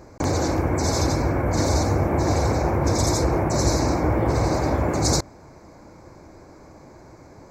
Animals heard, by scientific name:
Gymnotympana varicolor